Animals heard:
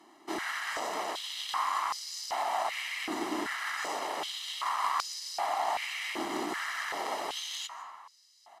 Buff-throated Saltator